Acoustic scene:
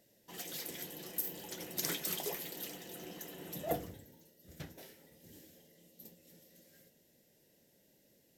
restroom